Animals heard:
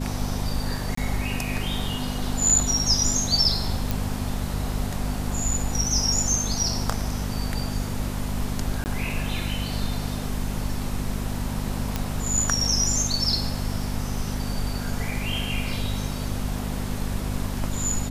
Black-throated Green Warbler, Brown Creeper, Swainson's Thrush